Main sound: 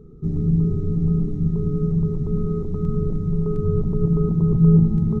guitar